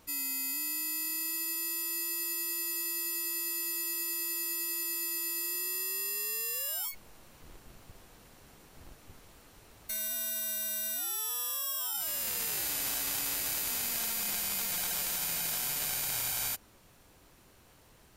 A 3,5 minute sample of my broken SVEN headphones lo-fi sound. Thought it might be useful for someone.
Recorded with headphone mic in Adobe Audition on my laptop with an addition of compression and EQ.